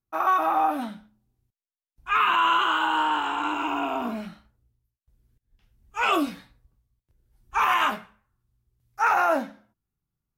Male Screams [1]
A small compilation of myself screaming, and my first try at voice work!
loud, shout, fear, death, hurt, die, agony, yell, shouting, dying, painfull, human, male, vocal, pain, painful, screams, scream, voice, screaming, horror, yelling